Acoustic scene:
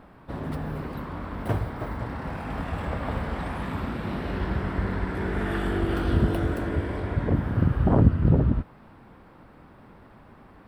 residential area